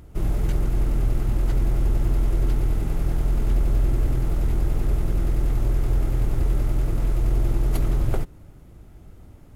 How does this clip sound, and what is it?
uaz469 inside 061015
Recording from inside the car named UAZ 469, russian military jeep. Car is going in late morning in city with calm traffic.